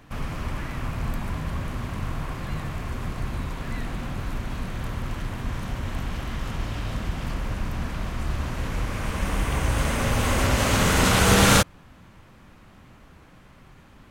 traffic medium cars trucks pass wet rain close2
cars, close, medium, pass, rain, traffic, trucks, wet